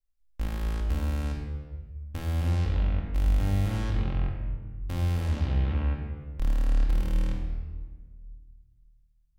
Queens Bass Loop 120bpm
analog, bass, electro, electronic, fat, loop, moog, noise, phat, synth, synthesis, tone